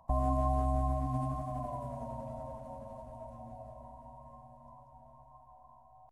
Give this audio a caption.
a soft, haunting chord
creepy, digital, drama, dramatic, electronic, haunted, horror, phantom, scary, sci-fi, sinister, spooky, sting, suspense, synth, terror, thrill